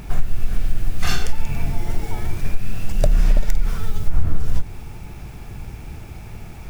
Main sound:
mosquito